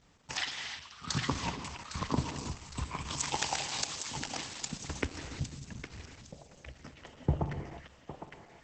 monster bite
this sound can be used in a horror or a creature scene. its perfect for a giant creature
horror, bite, eating, giant, monster, creature, squish, crunch